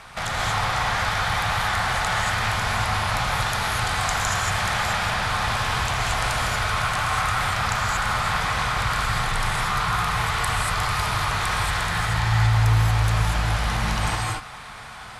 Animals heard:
unidentified bird